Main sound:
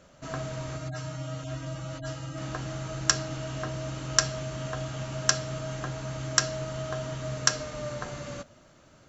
valve